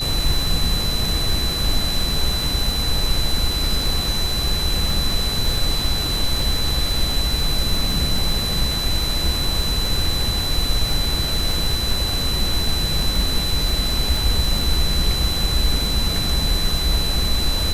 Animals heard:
Black-throated Green Warbler